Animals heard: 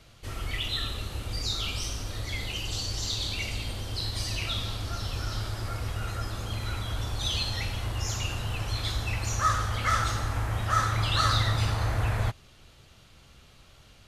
American Crow, Gray Catbird